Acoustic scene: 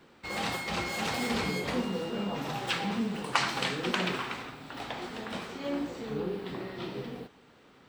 crowded indoor